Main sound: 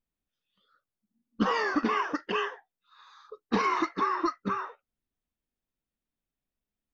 cough